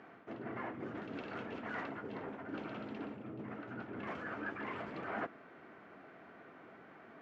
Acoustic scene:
bus